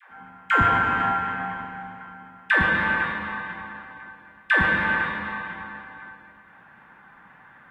Click "Buy album" and put "0" as the price.
chase, ambience, horror, loud, hammer